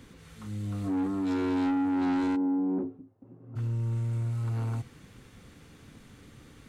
Chair creaking on the floor
I move my chair and it creacks. Recorded with Oktava MK-419.
chair, room-recording, movement